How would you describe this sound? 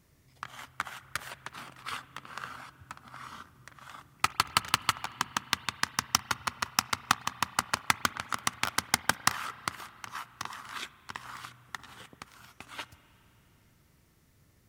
cutting up line
line, cutting, up